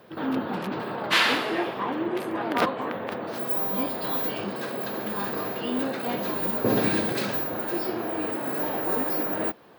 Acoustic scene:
bus